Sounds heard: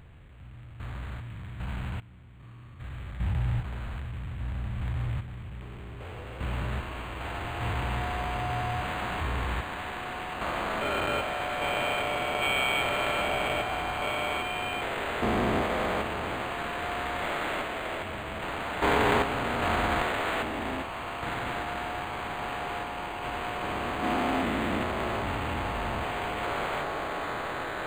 cutlery dishes, keyboard typing, vacuum cleaner, window open close